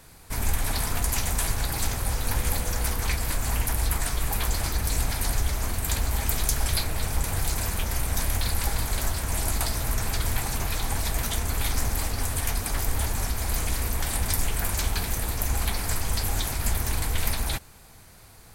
There was medium rain on Long Island, NY. I put my r-09hr on my porch with a windshield and pressed record. Edited to be a seamless loop